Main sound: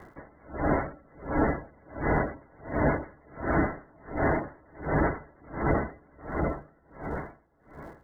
fan